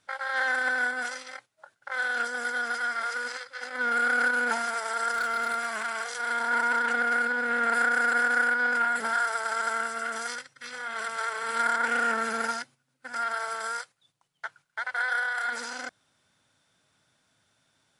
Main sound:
insect buzz